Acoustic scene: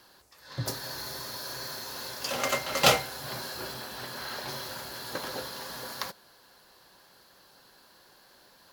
kitchen